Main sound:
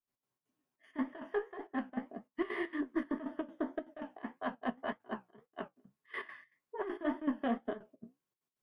laughter